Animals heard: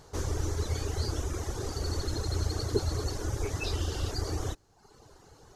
Gray Catbird, Red-winged Blackbird